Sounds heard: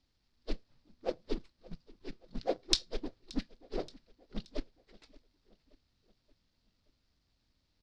whoosh and swoosh and swish